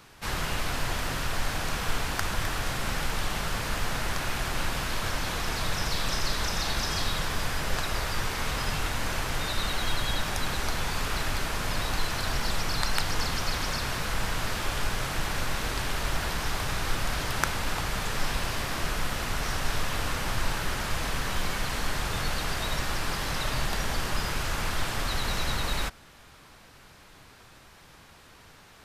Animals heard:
Black-capped Chickadee, Ovenbird, Winter Wren